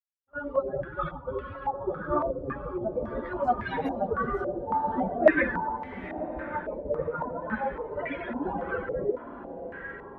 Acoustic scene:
crowded indoor